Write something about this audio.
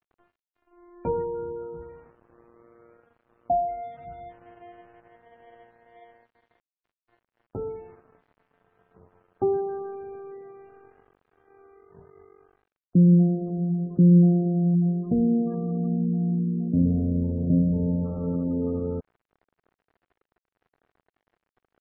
BCO - Daylight rising
Piano and choir in an ethereal harmony.